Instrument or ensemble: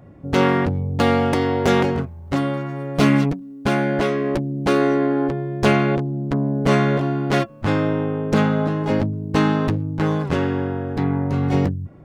acoustic guitar